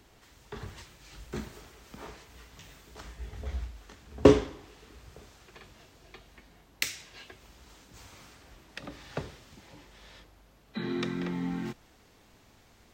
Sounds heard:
footsteps, light switch